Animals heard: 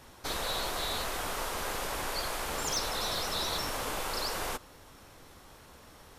Dusky Flycatcher, Mountain Chickadee, Mountain Quail